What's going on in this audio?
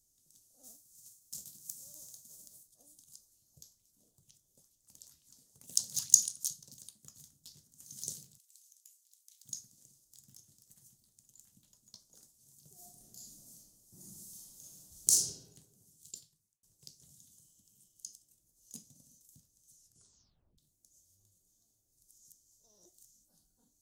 Toy-Wooden-Blocks Child
Wooden-Toy-Blocks, sfx, Child